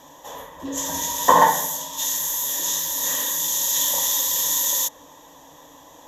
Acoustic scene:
restroom